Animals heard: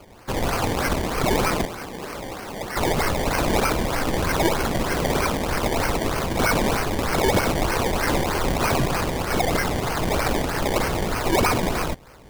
Amazonian Barred-Woodcreeper, Amazonian Grosbeak, White-necked Thrush